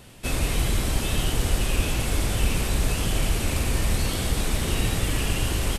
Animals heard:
Scarlet Tanager